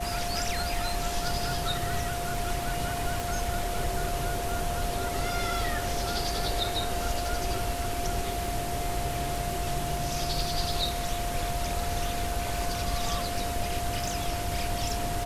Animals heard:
Red-backed Scrub-Robin